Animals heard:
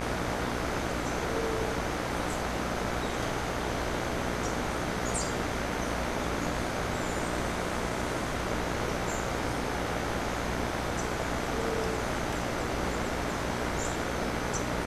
Rufous-capped Warbler